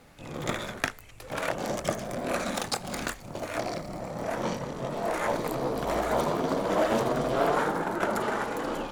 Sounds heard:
skateboard, vehicle